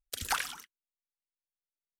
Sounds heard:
splash and splatter, liquid